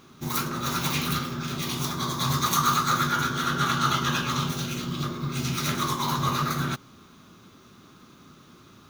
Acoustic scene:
restroom